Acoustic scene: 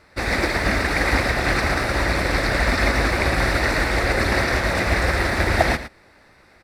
park